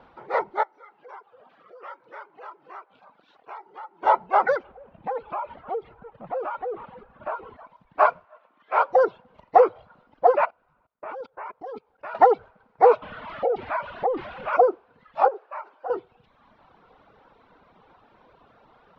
Dogs barking 3
angry, animal, bark, barking, dark, dog, dogs, growl, growling, hound, labrador, mongrel, night, pet, pitbull, rottweiler, terrier